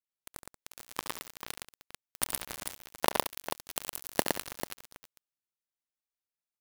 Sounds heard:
fire